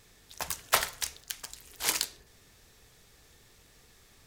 Pumpmkin Guts Fall
Pumpkin Guts Squish
guts, pumpkin, squish